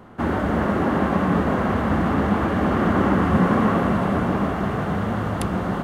Roadside Parking Lot 2
Cars can be heard driving by, along with a faint humming with from some machinery and a small amount of wind. Recorded with the microphone of a Nikon Coolpix camera.
vehicle, cars, drive, noise, background, truck, city, apartment, roadside, field-recording, traffic, car, ambiance, passing, street, lot, vehicles, driving